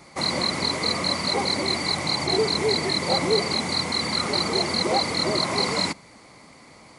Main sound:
cow moo